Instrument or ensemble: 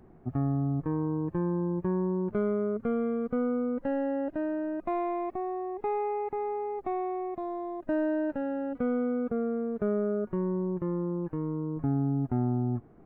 electric guitar